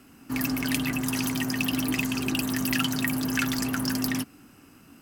fish-tank-fltr-edit
Recording of fish tank water (filtered) spilling into the tank. Recorded with Tascam DR-05.
aquarium, filtering, fish, water